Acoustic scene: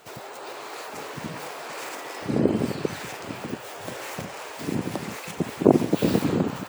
residential area